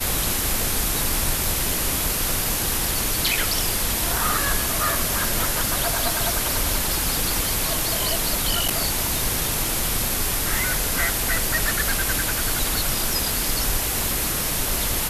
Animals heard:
Erckel's Francolin, Hawaii Amakihi